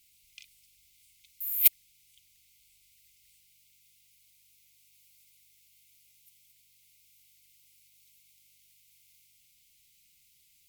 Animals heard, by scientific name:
Poecilimon affinis